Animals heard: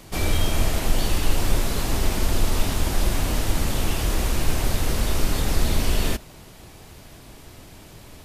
Hermit Thrush, Ovenbird, Red-eyed Vireo